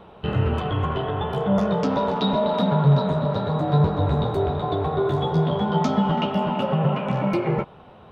ARP A - var 5
ARPS A - I took a self created Juno (I own an Alpha-Juno 2) sound, made a little arpeggio-like sound for it, and mangled the sound through some severe effects (Camel Space, Camel Phat, Metallurgy, some effects from Quantum FX) resulting in 8 different flavours (1 till 8), all with quite some feedback in them. 8 bar loop at 4/4 120 BPM. Enjoy!
sequence, melodic, juno, arpeggio, 120bpm